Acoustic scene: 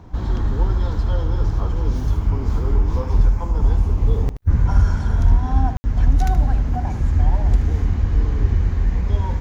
car